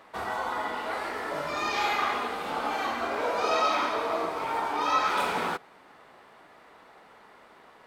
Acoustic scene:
crowded indoor